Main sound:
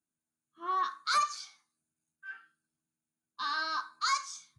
sneeze